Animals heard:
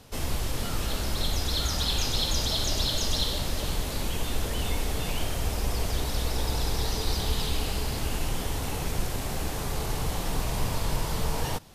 Ovenbird, Pine Warbler, Red-eyed Vireo, Rose-breasted Grosbeak, Yellow-rumped Warbler